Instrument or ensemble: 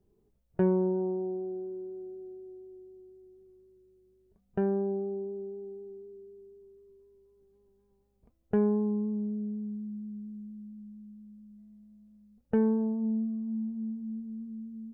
electric guitar